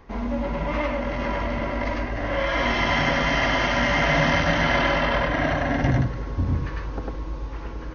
CABINET SQUEAK(echo)
This was a squeaky cabinet hinge. I added the effect to give it a 'haunted house' sound. Thanks. :^)
Hinge, Spooky, Squeak